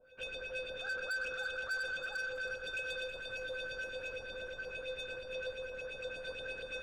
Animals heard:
American Crow, Red-eyed Vireo